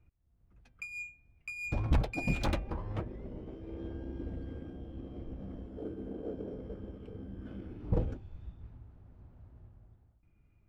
opening tailgate
sound of autmatic minivan tailgate opening